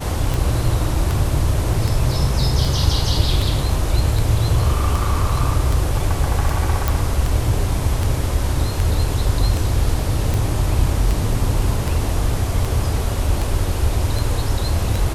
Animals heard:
American Goldfinch, Northern Waterthrush, unidentified bird